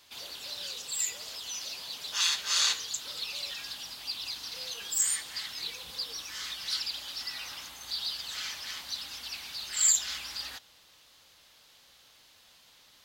birds singing in my garden in february. I had to edit(cut out) the sound a bit to get rid of some car noises in the background. And I used a bit highpass filtering to get rid of unwanted noises.
ambient, singing, birds, ambiance, spring, bird, germany, garden, field-recording, nature